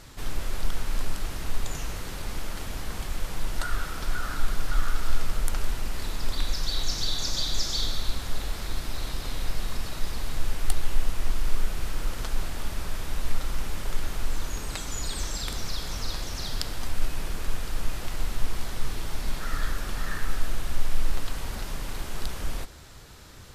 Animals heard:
American Crow, Blackburnian Warbler, Ovenbird